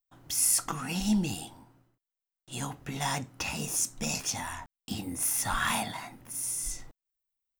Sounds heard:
whispering, human voice